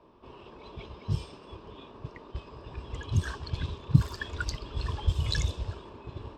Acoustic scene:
park